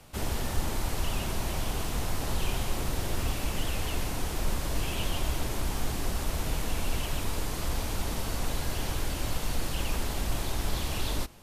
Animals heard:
Ovenbird, Red-eyed Vireo